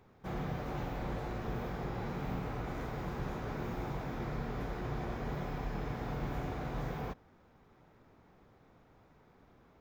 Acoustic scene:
elevator